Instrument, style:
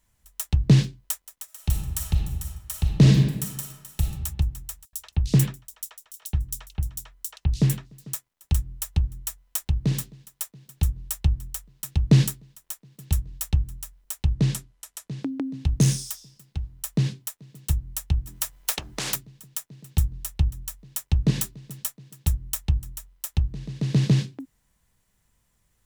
drum kit, afrocuban